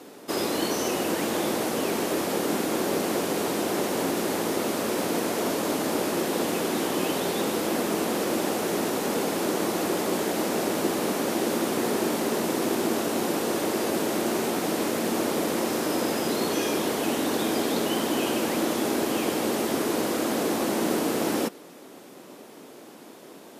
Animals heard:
Black-throated Green Warbler, Purple Finch